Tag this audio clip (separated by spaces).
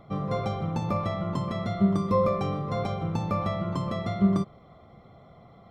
nylon 100bpm picked melodic loop sequence